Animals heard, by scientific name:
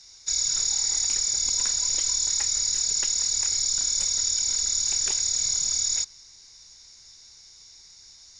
Boana lundii